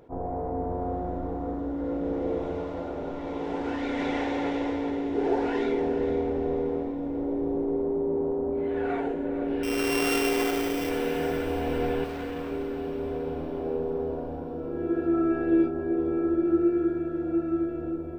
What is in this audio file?
use electric guitar as a sound effect ... reverb and slow down..it is the remix of Dark02...
mix by Soundtrack pro